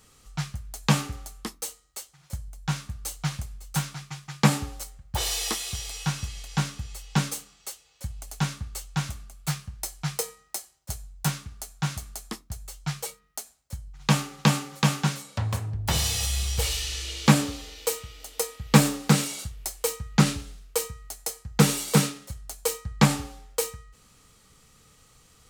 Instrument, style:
drum kit, neworleans